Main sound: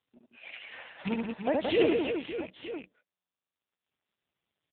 sneeze